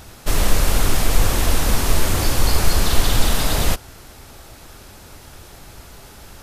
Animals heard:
Northern Waterthrush